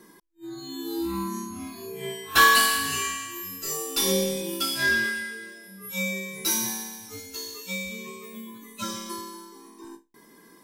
Granulated and comb filtered metallic hit
comb, grain